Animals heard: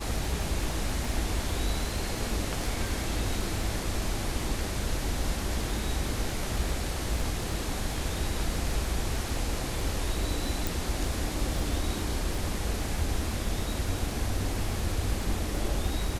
Eastern Wood-Pewee, Wood Thrush